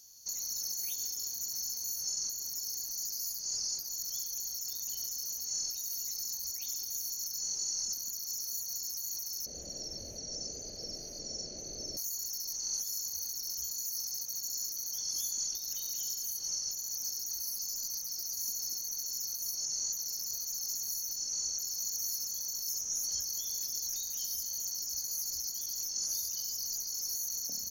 Desert Night Air With Bird Call
I recorded this on a road side one night just south of Lajamanu in northern Tanami Desert in Australia. I was hoping to get the sound of the night air with crickets chirping etc. But a strange thing happened, there was a bird awake, chirping late into the night. I kind of liked it.
atmos, atmosphere, australia, birds, crickets, Desert, evening, feild-recording, insects, night